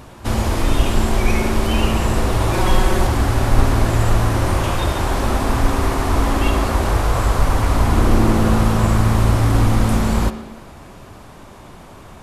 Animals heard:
American Robin, White-breasted Nuthatch